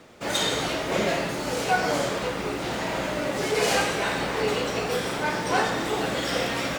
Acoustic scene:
restaurant